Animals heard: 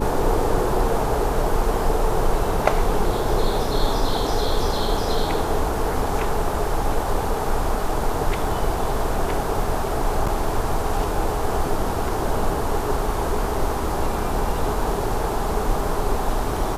Black-throated Green Warbler, Hermit Thrush, Ovenbird